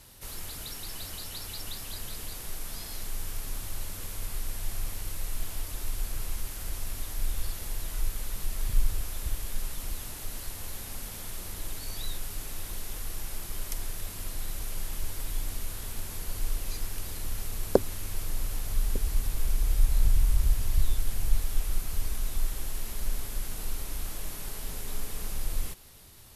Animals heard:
Eurasian Skylark, Hawaii Amakihi